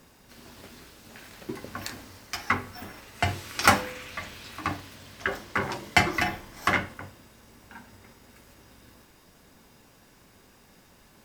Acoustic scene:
kitchen